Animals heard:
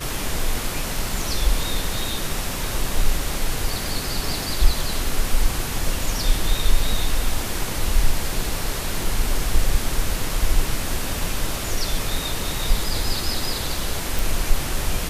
Mountain Chickadee, Yellow-rumped Warbler